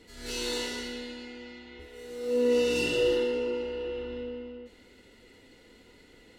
Cinematic Cymbal Screams 1
Scary cymbal-played-with-bow-sounds (Part 1)
cymbal, scream, drama, spooky, fear, horror, scary, suspense, effect, bow, movie, sfx, fx